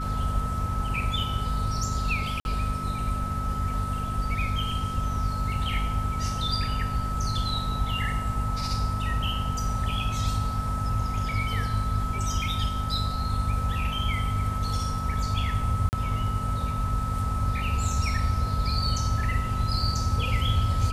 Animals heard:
Common Yellowthroat, Gray Catbird, Yellow Warbler